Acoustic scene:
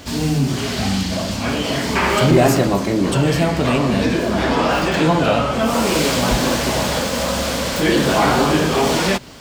restaurant